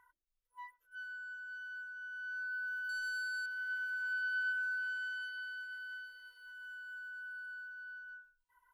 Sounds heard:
wind instrument and woodwind instrument, musical instrument, music